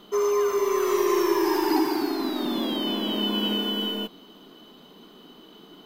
ESERBEZE Granular scape 19
16.This sample is part of the "ESERBEZE Granular scape pack 2" sample pack. 4 minutes of weird granular space ambiance. Space radio interference screams & storms.
drone, electronic, granular, reaktor, soundscape, space